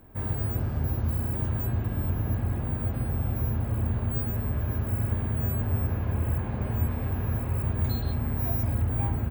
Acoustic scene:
bus